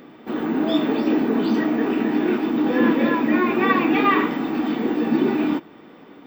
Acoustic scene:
park